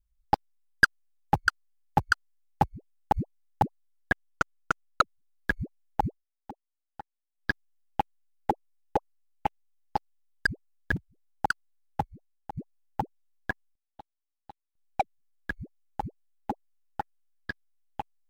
Create a new audi0 track.
Generate > Sine, 100Hz, amplitude : 1, 1m
From 0.00 to 0.20 of the track, apply Fade out effect
From 0.90 to 1.00 of the track, apply Fade in Effect
From 0.00 to 0.20 and 0.30 to 0.45 apply Click Track
From 0.20 to 0.30 apply a Pluck.
Normalize
electro, music, test